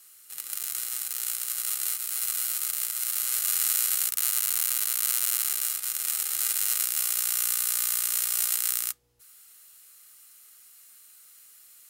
Bug Zapper2
I found that a good way to get cool electrical sounds is with any commercial bug zapper.